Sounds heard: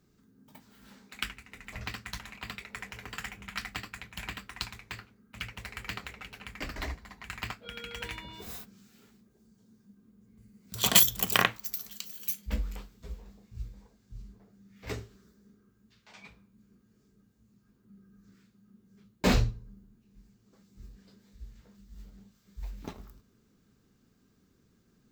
bell ringing, door open close, footsteps, keyboard typing, keychain